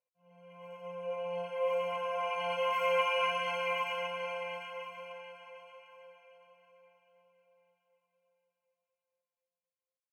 Took a digital sweep, highered the mix and made a big hall. Here's the result. Hope u'll like it.